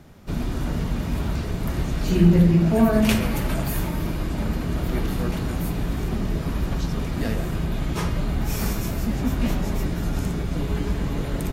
Ambient sounds of the subdued late night bingo at Big Top Bingo in Fargo, ND
I was not prepared with any official gear for this but I loved the soothing sounds of this bingo hall so I took this audio with the voice memo app on my iPhone 6
ambiance, ambient, bingo